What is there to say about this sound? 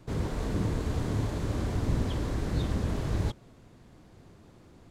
Recording of medium thunder with Rode NT4 - MixPreD - Tascam DR100mk3 setup.